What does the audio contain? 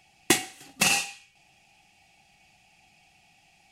Metal hit and clatter